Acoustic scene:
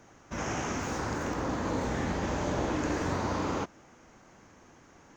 street